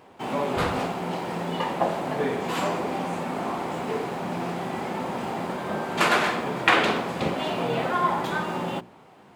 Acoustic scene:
cafe